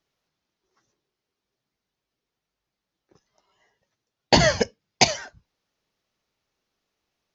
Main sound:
cough